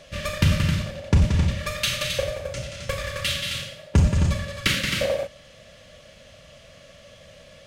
Glitch Drum loop 4a- 2 bars 85 bpm
Loop without tail so you can loop it and cut as much as you want.